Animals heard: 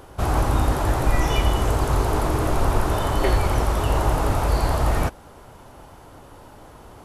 Wood Thrush